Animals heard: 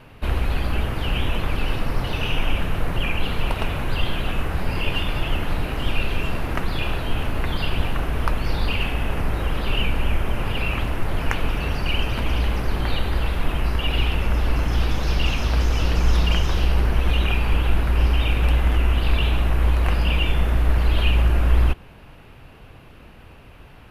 Black-throated Blue Warbler, Ovenbird, Red-eyed Vireo